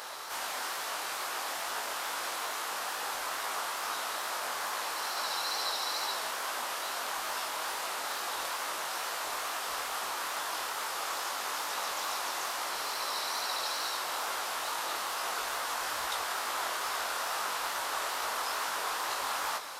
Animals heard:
Chipping Sparrow, Pine Warbler